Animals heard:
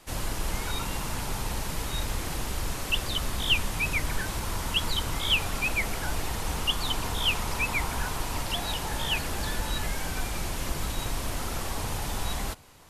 Pygmy Batis, Spotted Morning-Thrush